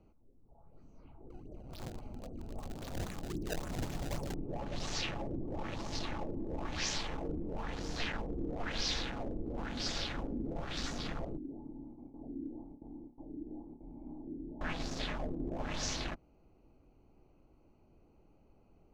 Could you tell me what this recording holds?
Noise Cache 9
Another weird sound made by "wah wah-ing" and echoing Audacity's noise choices.
alien, bass, space, noise, water, weird, horror, sci-fi, psychic, death